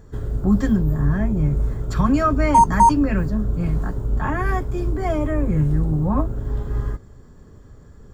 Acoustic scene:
car